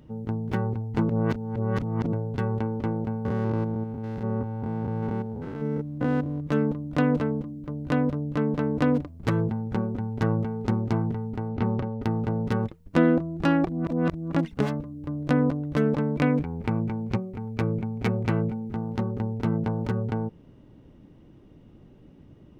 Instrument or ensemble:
acoustic guitar